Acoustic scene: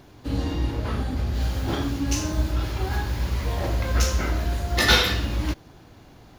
restaurant